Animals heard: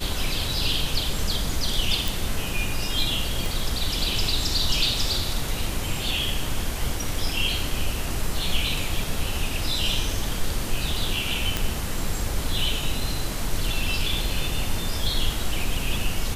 Black-throated Blue Warbler, Eastern Wood pewee, Hermit Thrush, Ovenbird, Red-eyed Vireo